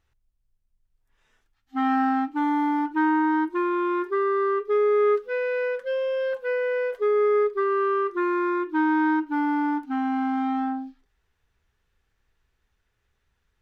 Clarinet - C natural minor
Part of the Good-sounds dataset of monophonic instrumental sounds.
instrument::clarinet
note::C
good-sounds-id::7619
mode::natural minor
clarinet, good-sounds, minor